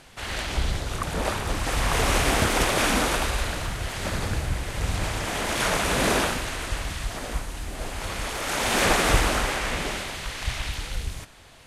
Waves recorded at Alkai beach, Seattle WA
environmental-sounds-research, atmosphere, seattle, water, space, sea